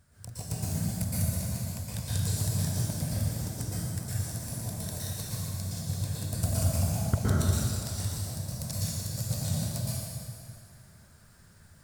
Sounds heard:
computer keyboard, typing, domestic sounds and home sounds